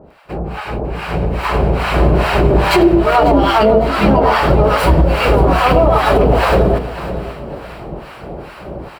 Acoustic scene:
subway